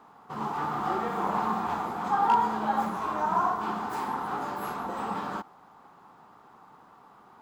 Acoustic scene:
restaurant